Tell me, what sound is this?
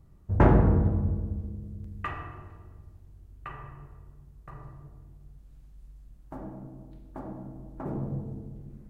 low pitch sound done hitting a metal door. recorded with Rode NT4 mic->Fel preamplifier->IRiver IHP120 (line-in) / sonidos graves hechos golpeando una puerta de metal